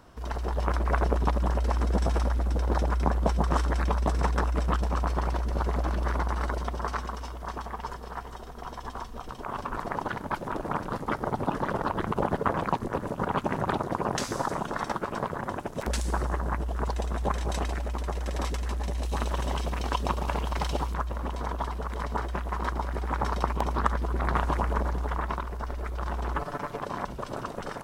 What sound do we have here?
This is the sound of a pot of water boiling on my stove. The stove is pretty old, and the rattling you hear comes from the noisy coils on it. Occasionally a drop of water gets out of the pot and lands on the coils, hence the hiss. Recorded with the trusty SM57.